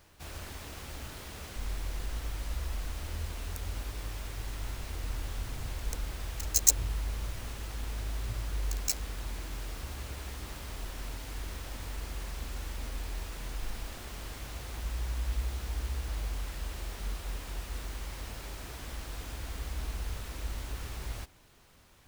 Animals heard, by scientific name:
Chorthippus biguttulus